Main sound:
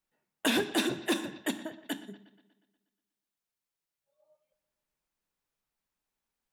cough